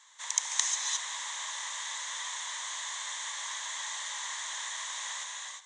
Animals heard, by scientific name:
Omocestus rufipes